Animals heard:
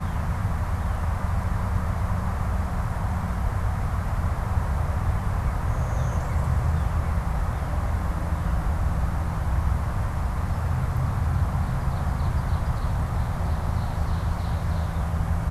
Blue-winged Warbler, Northern Cardinal